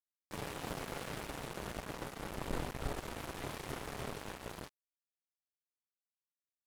Mar desde la escollera de costado
Mar con turbulencia mediana, tomado de costado.
Medium-swirl sea recorded from the side.
mar, ocean, sea